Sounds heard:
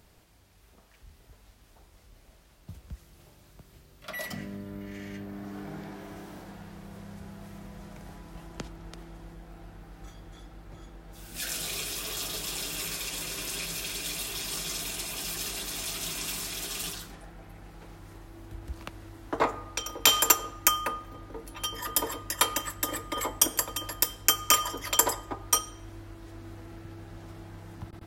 cutlery dishes, footsteps, microwave, running water